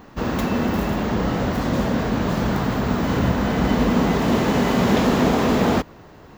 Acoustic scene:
subway station